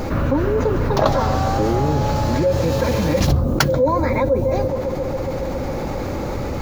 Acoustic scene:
car